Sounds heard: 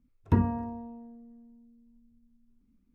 bowed string instrument, musical instrument, music